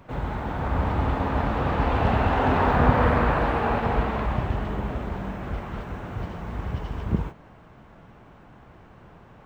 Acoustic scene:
residential area